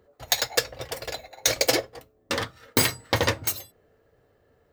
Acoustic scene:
kitchen